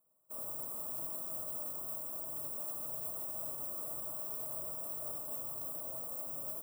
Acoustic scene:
restroom